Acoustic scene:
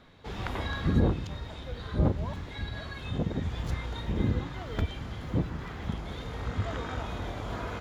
street